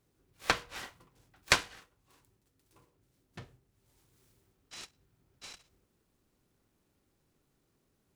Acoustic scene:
kitchen